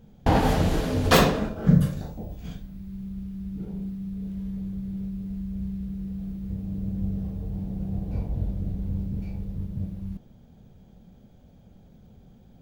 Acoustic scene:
elevator